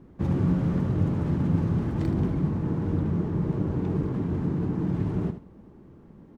Int-Convertible-car2
field recording of a convertible BMW. During the ride the rooftop was down. The mic (sanken cs3e) was at the front pointed towards the engine.
convertible, bmw